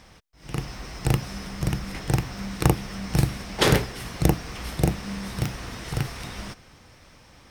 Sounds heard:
tap